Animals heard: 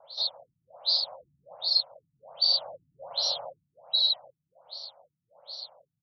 Black-throated Blue Warbler, Chestnut-sided Warbler, Rose-breasted Grosbeak, Winter Wren